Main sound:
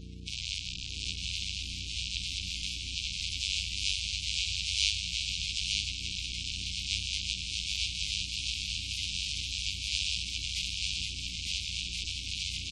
mosquito